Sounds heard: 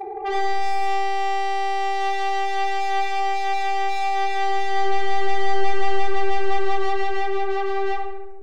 wind instrument and woodwind instrument, musical instrument, music